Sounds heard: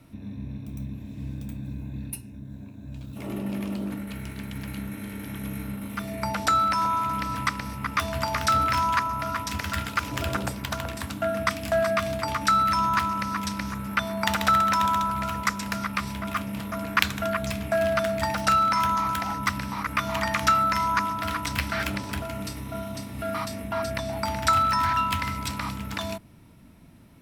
coffee machine, keyboard typing, phone ringing